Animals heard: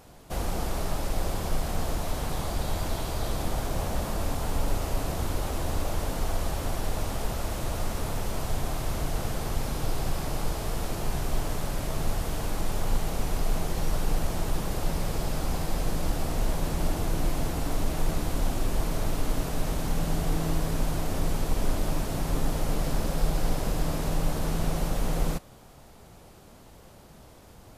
Dark-eyed Junco, Ovenbird